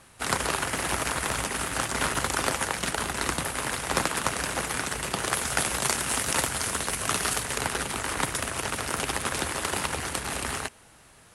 Gentle rain sound
raindrops, rain-on-umbrella, sound-of-rain, drip, drops, water, rain, shower, raining, weather, gentle-rain-sound, dripping